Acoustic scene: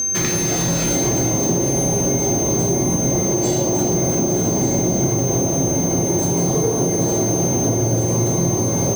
elevator